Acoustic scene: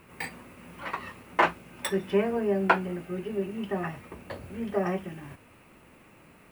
restaurant